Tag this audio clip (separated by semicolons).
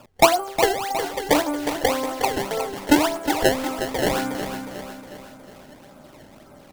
Banjo-music; Banjo; music